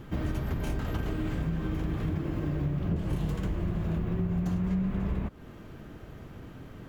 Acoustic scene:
bus